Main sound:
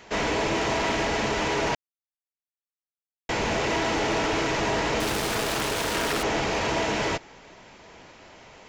fan